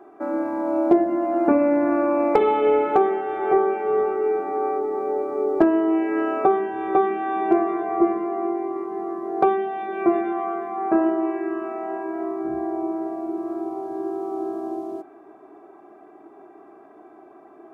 Weisst-du-wieviel 2D200000
Me playing an old children's rhyme on my old, of-tune piano...